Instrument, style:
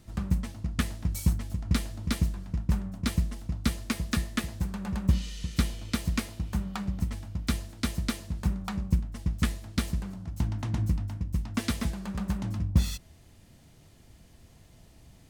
drum kit, rock